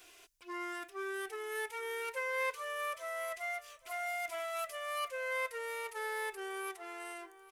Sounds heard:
wind instrument and woodwind instrument, musical instrument, music